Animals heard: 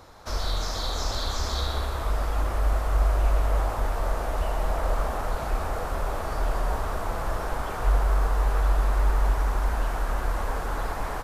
Ovenbird